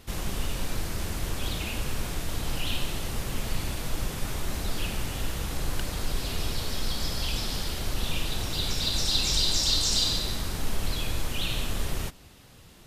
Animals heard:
Ovenbird, Red-eyed Vireo